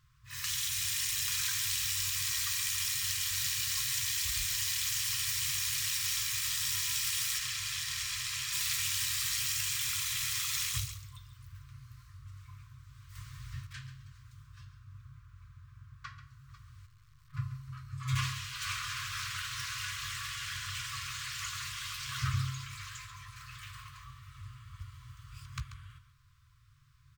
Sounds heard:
running water, toilet flushing